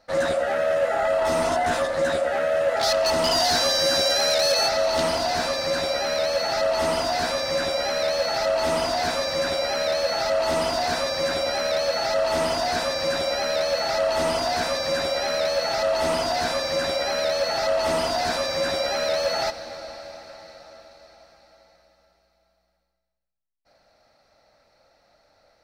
weird loop
The sound is a mic going to a Boss ME-30 on pitch shifter setting, to various other effects, and then to a Boss DD-20 in Sound on Sound mode, then to an Alesis Nanoverb. All the sounds are my voice being effected/looped by the pedals. The beginning part is a cough with another vocal sound layered which sounds similar to a violin...
Recorded direct to sound card.
loop, delay